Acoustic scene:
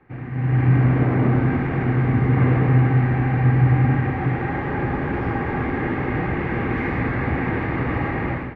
subway